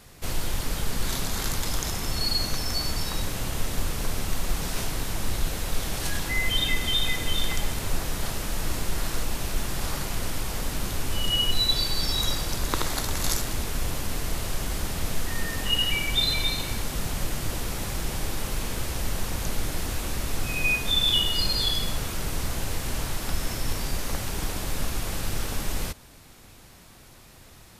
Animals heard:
Black-throated Green Warbler, Hermit Thrush, Ovenbird